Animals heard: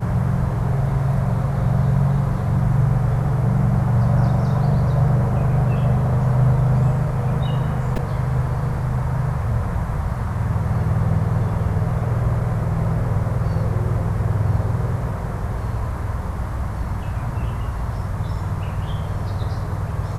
Gray Catbird, unidentified bird